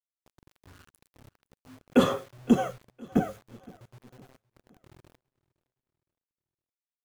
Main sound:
cough